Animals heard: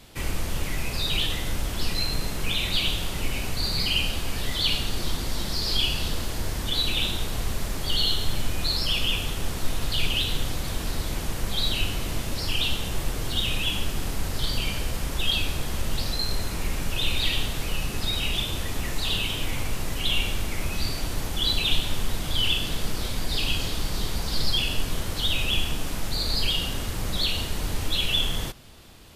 American Robin, Ovenbird, Red-eyed Vireo